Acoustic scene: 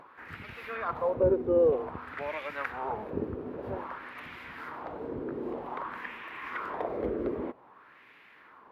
residential area